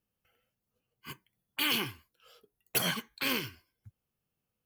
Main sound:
throat clearing